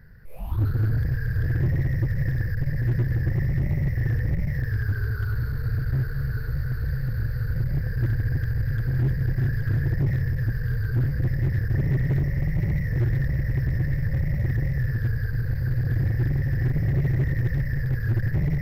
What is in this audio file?
heavy)windthroughcarwindow
Wind sound made by large amount of stretching a wave
mainly processed by the Gverb module in Audacity.
gusty, weather, whistling